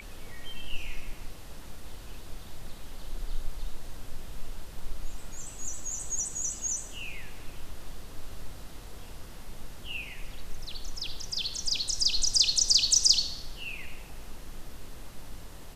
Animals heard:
Black-and-white Warbler, Ovenbird, Veery, Wood Thrush